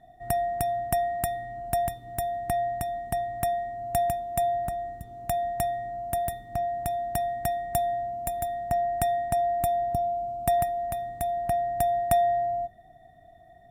wine glass
Glass hitting glass rhythmically. Recorded using mono microphone and ensemble. No post processing
wineglass, toast, glass, MTC500-M002-s14